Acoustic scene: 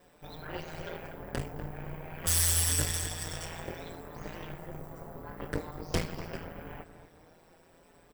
park